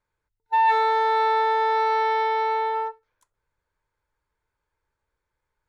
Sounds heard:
wind instrument and woodwind instrument, musical instrument, music